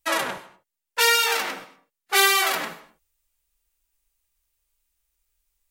My very first upload. Not the greatest, but for what I intend to use it for, it will do nicely :)
Will be using them for many other purposes, methinks...